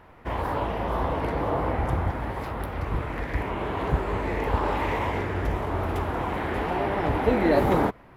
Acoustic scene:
residential area